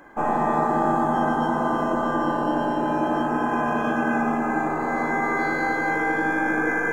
clarh tstch new S 04 2001spaceodessy!!!!!!!
A friend was travelling, stayed over, and brought a battered clarinet (they play saxophone usually)- I sampled, separated a few overtones, and put them back together.
chord, clarinette, melody, processed